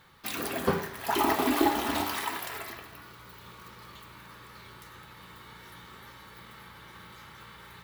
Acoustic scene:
restroom